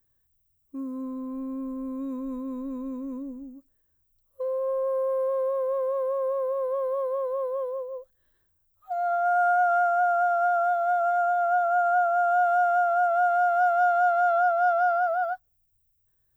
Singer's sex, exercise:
female, long tones